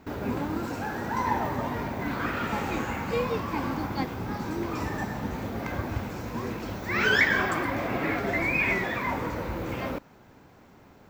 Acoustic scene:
park